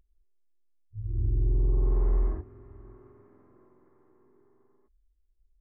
Sci-Fi FX Compilation
Some kind of sci-fi woosh effects.
fx, creepy, artificial, freaky, effect, dark, sfx, woosh, swish, scifi, fly-by, abstract